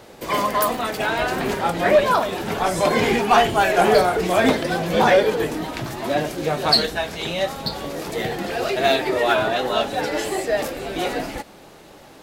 GL Hallway 3
Medium/Heavy high school hallway noise in between classes. Mic is moving against the flow of students to give the passing by effect.
betwen-classes, hs, hallway, high-school, students, talking